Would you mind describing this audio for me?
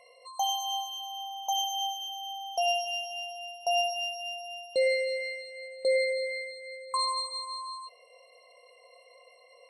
Part of the Beta loopset, a set of complementary synth loops. It is:
* In the key of G mixolydian, following the chord progression G7sus4 Fsus2.
110bpm, synth